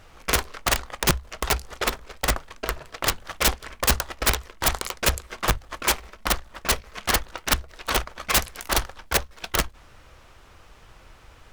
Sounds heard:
run